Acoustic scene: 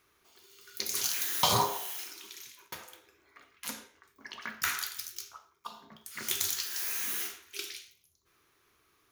restroom